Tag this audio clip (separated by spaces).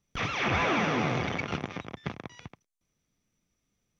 virtual-amp glitch amplifier experimental Revalver-III amp-modelling arifact noise amp-VST